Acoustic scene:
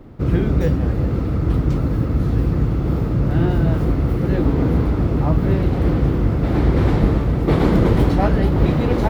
subway